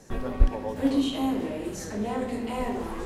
ZOOM0003 Heathrow announcement.
Heathrow airport announcement flight female voice
field-recording
female, Heathrow, airport, announcement